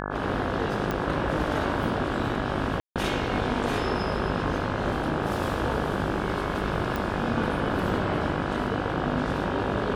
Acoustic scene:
crowded indoor